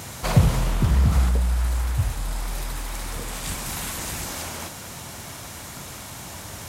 Car drive by with bass
request from jarreausauce.
Samples used:
Song clip "PAPER" by "The Beat Channel"
bass, music, car, loud, rattling, drive, by